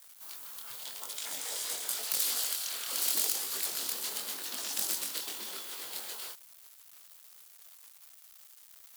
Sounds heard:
water, bird, wild animals, animal